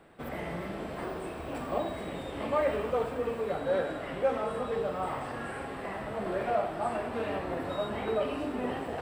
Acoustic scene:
subway station